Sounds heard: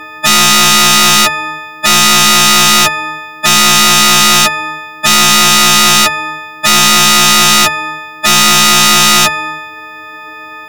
siren, alarm